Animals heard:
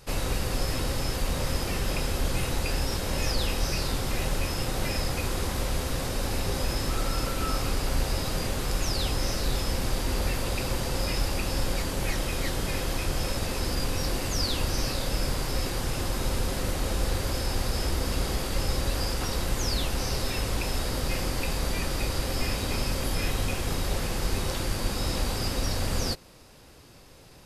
Black-chested Jay, Rufous-collared Sparrow